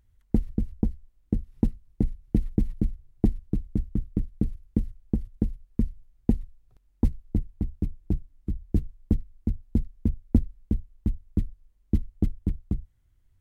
Bashing, Cardboard Box, Interior, A
Raw audio of hitting a small cardboard box with my hands with the recorder placed inside the box, as requested.
An example of how you might credit is by putting this in the description/credits:
The sound was recorded using a "H1 Zoom V2 recorder" on 5th January 2017.
Interior, Hitting, Box, Bashing, Cardboard